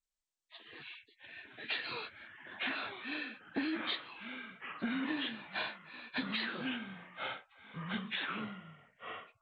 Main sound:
sneeze